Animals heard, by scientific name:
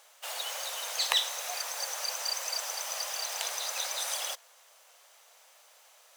Gryllus campestris